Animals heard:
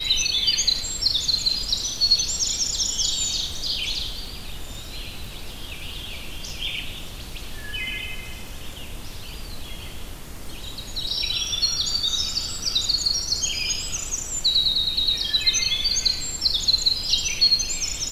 Black-throated Green Warbler, Eastern Wood pewee, Ovenbird, Red-eyed Vireo, Rose-breasted Grosbeak, Winter Wren, Wood Thrush